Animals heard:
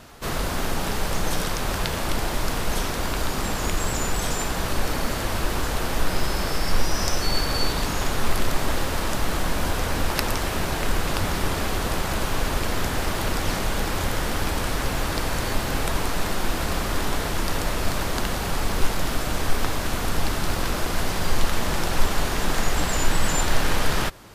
Black-throated Green Warbler, Blackburnian Warbler, Red Squirrel